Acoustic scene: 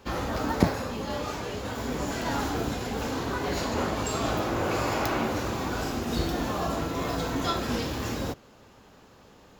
restaurant